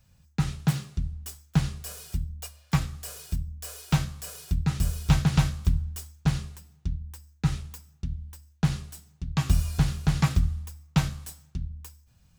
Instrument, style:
drum kit, rock